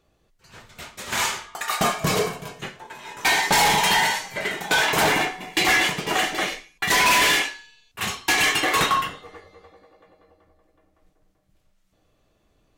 Noise produced with saucepan lids in the kitchen.
Metallic sounds.
Mic sE4400a, APOGEE duet, MacBook Pro, Audacity.
unpleasent, metallic, noise, kitchen, lids